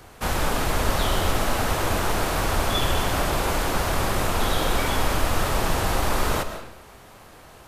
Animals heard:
Blue-headed Vireo